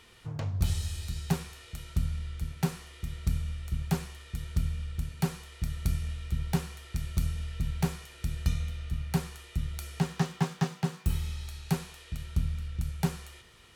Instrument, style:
drum kit, rock